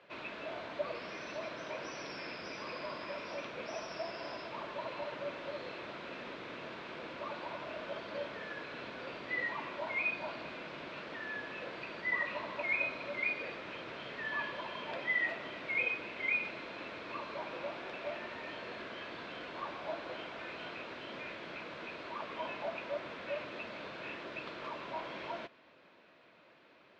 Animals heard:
Tropical Kingbird, Yellow-backed Oriole